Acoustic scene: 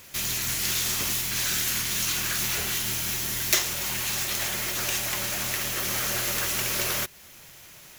restroom